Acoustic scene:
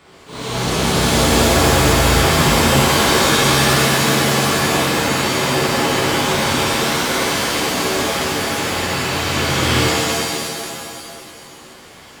street